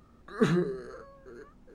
Zombie hurting voice
hurt, noise, voice, zombie